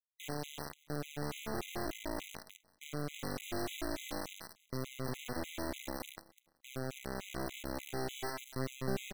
arpegio01 loop
A simple chiptune arpeggio sound of reminiscence.
8bit, arpeggio, loop, reminiscence, synth